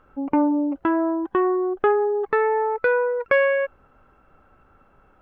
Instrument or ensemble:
electric guitar